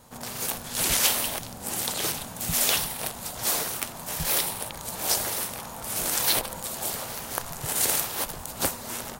Short segment of a zombie walking on grass.
folie, steps, zombie